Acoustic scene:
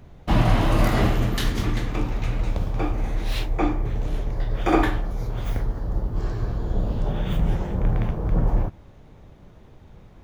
elevator